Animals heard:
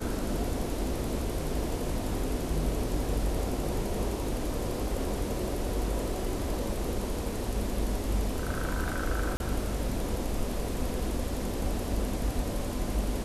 Downy Woodpecker